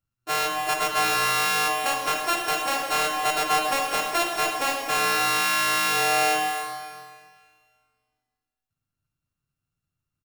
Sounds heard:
brass instrument, musical instrument, music